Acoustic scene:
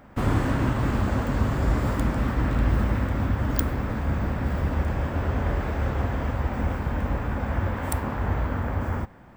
residential area